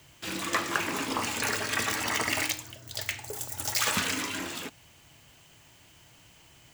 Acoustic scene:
restroom